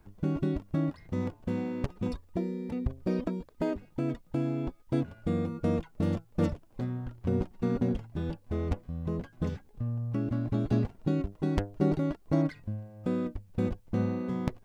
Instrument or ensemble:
acoustic guitar